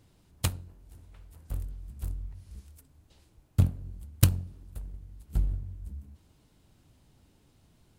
Sounds from objects that are beloved to the participant pupils at the Doctor Puigvert school, in Barcelona. The source of the sounds has to be guessed.
doctor-puigvert, mysounds, sonsdebarcelona, february, 2014